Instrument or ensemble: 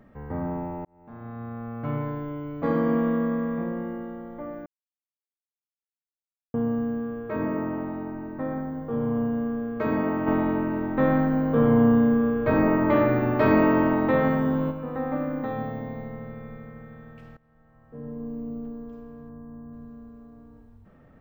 solo piano